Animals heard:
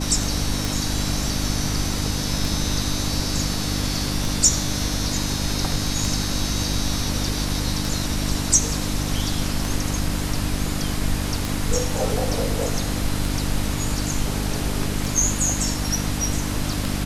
Rufous-capped Warbler, Rufous-tailed Hummingbird